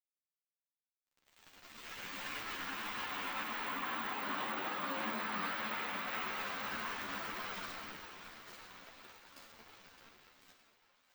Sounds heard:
car passing by, car, motor vehicle (road), vehicle